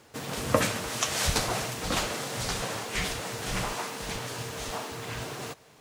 Can drop foley
Multiple food cans being dropped
can, dead-season, tins, foley